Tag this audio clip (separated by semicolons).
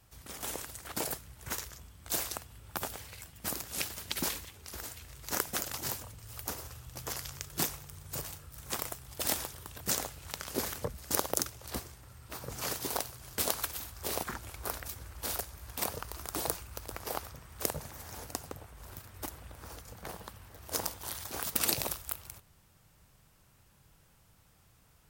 foley; walk; outside